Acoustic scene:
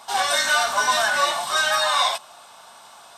crowded indoor